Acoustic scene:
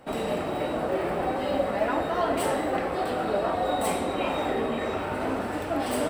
subway station